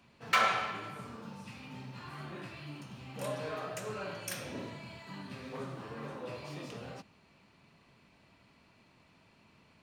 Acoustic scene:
crowded indoor